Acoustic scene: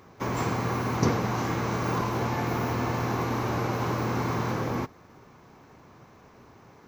cafe